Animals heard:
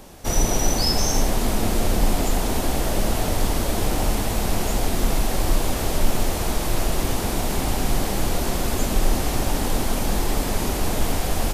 Black-throated Green Warbler